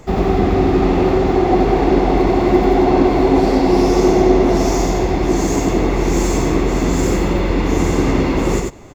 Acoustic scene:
subway